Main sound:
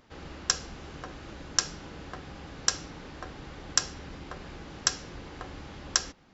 valve